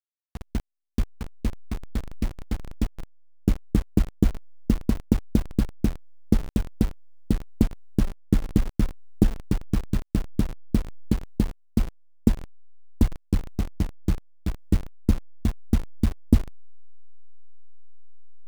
Bashing, Cardboard Box, Interior, A
Raw audio of hitting a small cardboard box with my hands with the recorder placed inside the box, as requested.
An example of how you might credit is by putting this in the description/credits:
The sound was recorded using a "H1 Zoom V2 recorder" on 5th January 2017.
Interior, Hitting, Box, Bashing, Cardboard